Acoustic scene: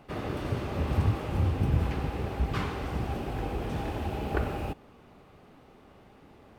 subway station